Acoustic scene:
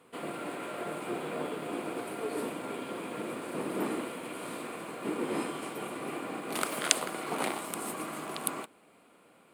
subway